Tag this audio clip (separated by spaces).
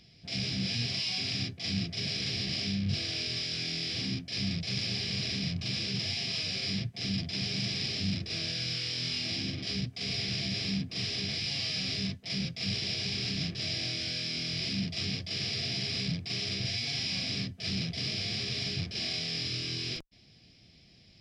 190 bpm groove guitar hardcore heavy loops metal rock rythem rythum thrash